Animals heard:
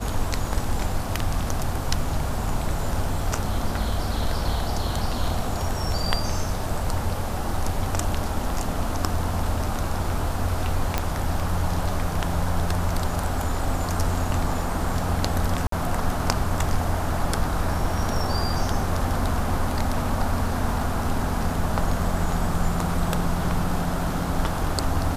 Black-throated Green Warbler, Blackburnian Warbler, Ovenbird